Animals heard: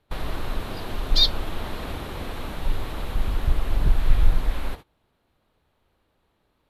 Hawaii Amakihi